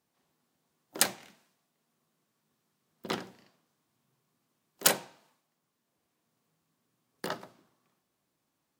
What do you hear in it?
Julian's Door - turn doorknob without latch
Turning my doorknob without engaging the latch